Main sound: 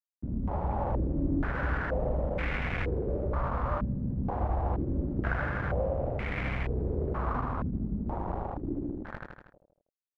mosquito